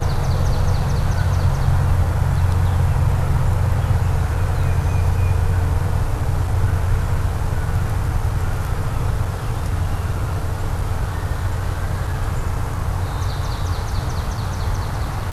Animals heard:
Swamp Sparrow, Tufted Titmouse